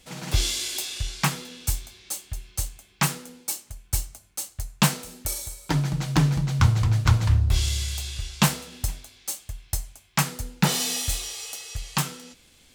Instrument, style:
drum kit, hiphop